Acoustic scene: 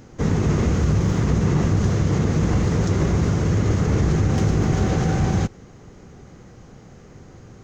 subway